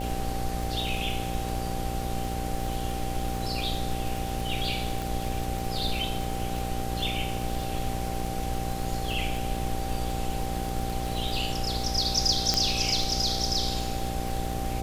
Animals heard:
Black-capped Chickadee, Black-throated Green Warbler, Ovenbird, Red-eyed Vireo